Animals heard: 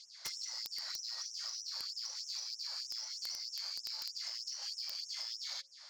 Black-faced Antthrush, Dusky-throated Antshrike, Gray Antbird, Hauxwell's Thrush, Long-winged Antwren, Thrush-like Wren